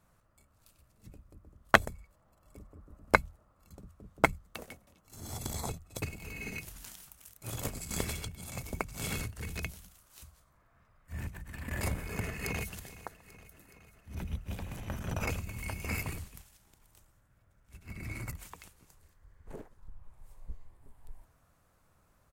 Brics grinding together